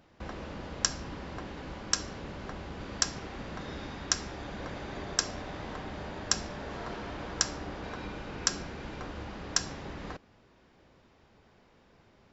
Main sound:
valve